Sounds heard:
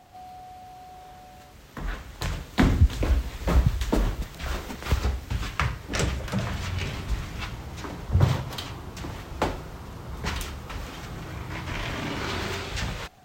bell ringing, door open close, footsteps